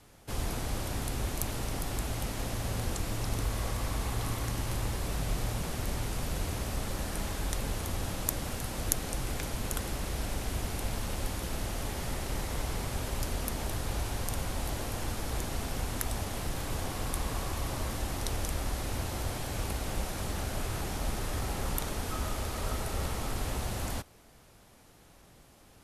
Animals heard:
Canada Goose